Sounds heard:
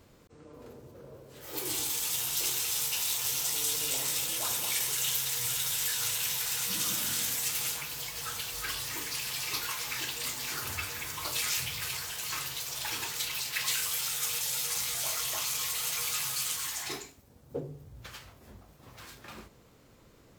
footsteps, running water